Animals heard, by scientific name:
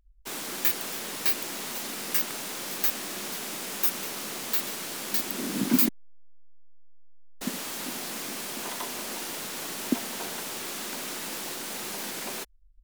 Isophya pyrenaea